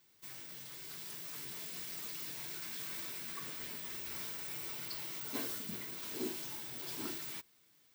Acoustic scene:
restroom